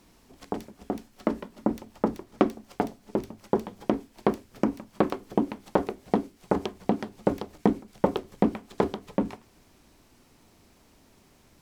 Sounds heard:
run